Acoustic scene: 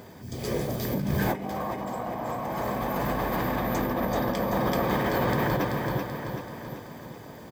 elevator